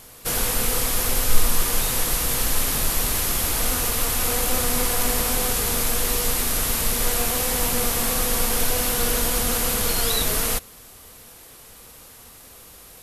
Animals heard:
Hawaii Amakihi